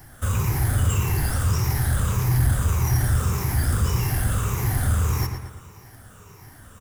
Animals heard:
Red-winged Blackbird, Solitary Sandpiper